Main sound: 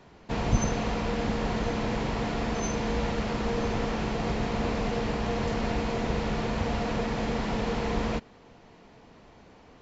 fan